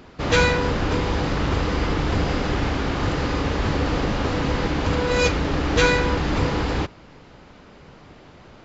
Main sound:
slide rail